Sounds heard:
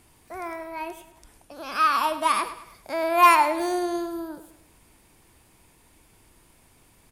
speech, human voice